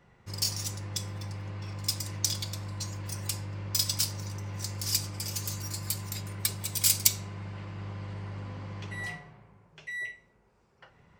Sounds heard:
cutlery dishes, microwave